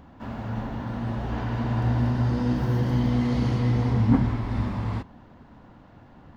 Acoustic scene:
residential area